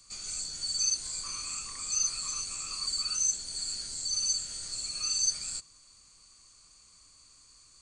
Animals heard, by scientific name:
Boana albomarginata